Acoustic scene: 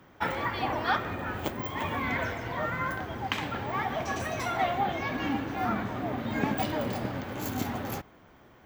residential area